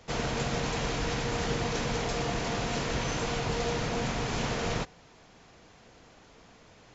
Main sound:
fan